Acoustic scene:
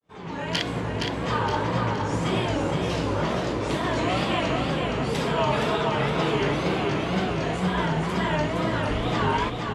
cafe